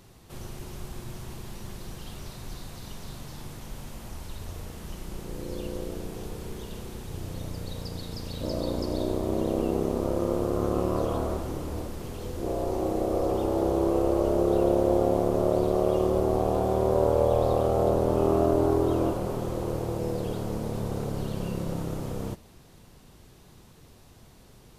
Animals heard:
Ovenbird, Red-eyed Vireo